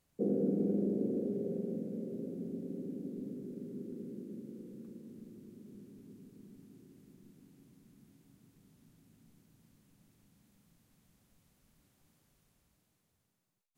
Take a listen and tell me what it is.
Thunder Tube, Large, Hit, A (H4n)
Raw audio of striking a large thunder tube with a metal mallet. The coil was left dangling in the air. Recorded simultaneously with the Zoom H1, Zoom H4n Pro, and the Zoom H6 (XY capsule) to compare the quality.
An example of how you might credit is by putting this in the description/credits:
The sound was recorded using a "H4n Pro Zoom recorder" on 11th November 2017.
Coil, Large, Cable